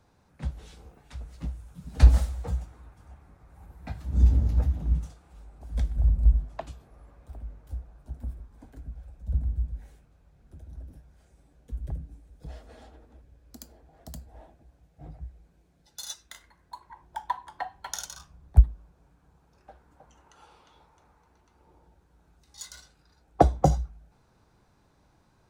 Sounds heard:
cutlery dishes, footsteps, keyboard typing